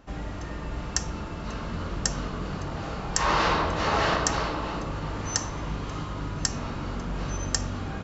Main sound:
valve